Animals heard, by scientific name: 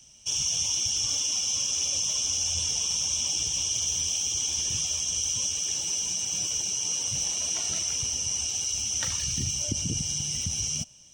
Cicada barbara